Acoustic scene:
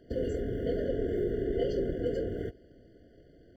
subway